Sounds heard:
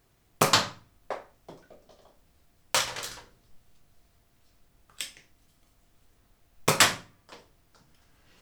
gunshot and gunfire, explosion